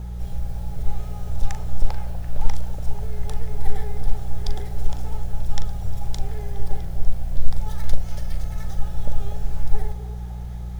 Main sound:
mosquito